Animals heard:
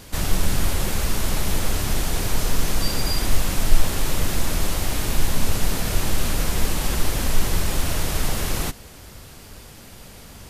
Black-throated Green Warbler